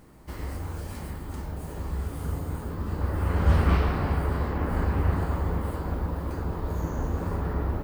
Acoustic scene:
elevator